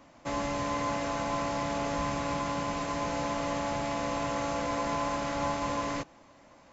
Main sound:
fan